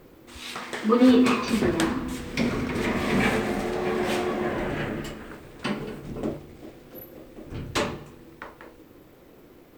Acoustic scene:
elevator